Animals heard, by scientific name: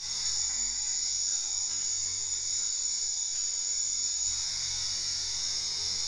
Boana albopunctata